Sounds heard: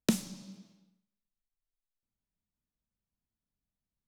snare drum, drum, percussion, musical instrument, music